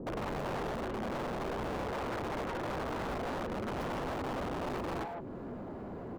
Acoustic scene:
bus